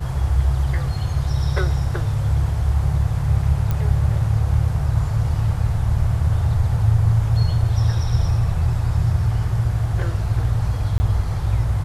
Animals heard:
Eastern Towhee